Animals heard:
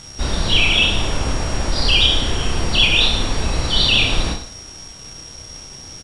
Dark-eyed Junco, Red-eyed Vireo